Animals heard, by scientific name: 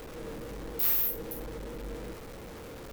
Isophya plevnensis